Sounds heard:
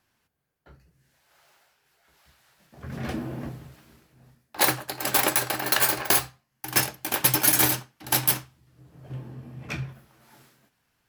cutlery dishes, wardrobe drawer open close